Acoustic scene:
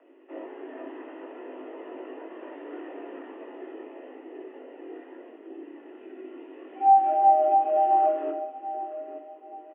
elevator